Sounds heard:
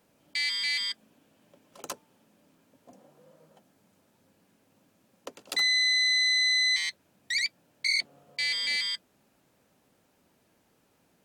car, motor vehicle (road), vehicle